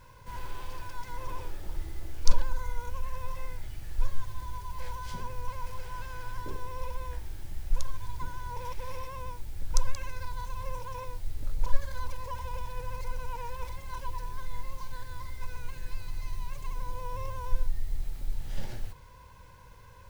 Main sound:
mosquito